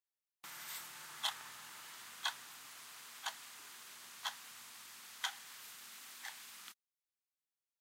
Sonido de reloj